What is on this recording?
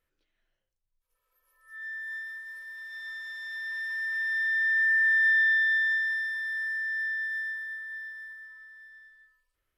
Part of the Good-sounds dataset of monophonic instrumental sounds.
instrument::flute
note::A
octave::5
midi note::69
good-sounds-id::224
Intentionally played as an example of bad-dynamics